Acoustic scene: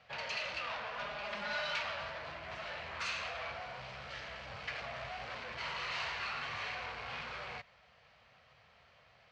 restaurant